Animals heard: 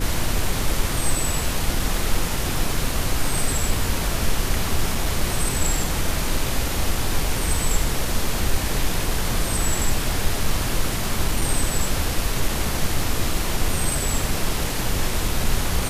Golden-crowned Kinglet